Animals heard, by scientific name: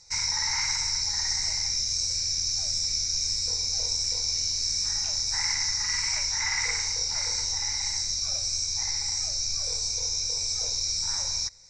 Boana albopunctata, Boana lundii, Physalaemus cuvieri